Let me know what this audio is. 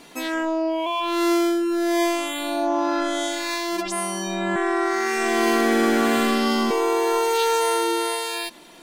DivKid 4 Voice Ambient Reel - DRY ONLY
Created by DivKid for use in the Make Noise soundhack Morphagene.
There are Dry-Only, FX-Only, and Mix versions of this Reel in the pack.
Patch Walkthrough
The patch starts with the Qu-Bit Chance providing discrete random values (sample and hold) going into an Instruo Harmonaig. This takes the stepped random voltages and quantizing them to a given scale. I put in the notes C D Eb F G Ab Bb which is a C natural minor scale, the relative minor of Eb major (for anyone that's curious). However like most of my modular work I didn't actually tune the oscillators to anything specific. So treat the scale as a pattern of intervals not a set of specific notes. The quantized notes then form 4 voice chords giving us a root, third, fifth and seventh CV output that will be diatonic following the scale pattern, meaning the third will be major or minor, the seventh major, minor or dominant and the fifth natural or diminshed to suit the scale.